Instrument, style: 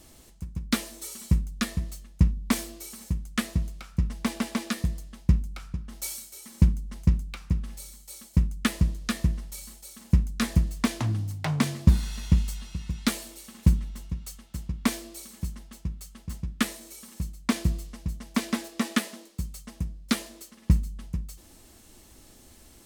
drum kit, rock